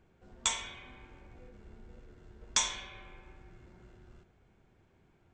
me knocking on a metal column